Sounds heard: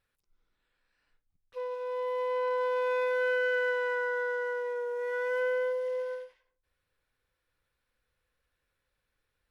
wind instrument and woodwind instrument, musical instrument, music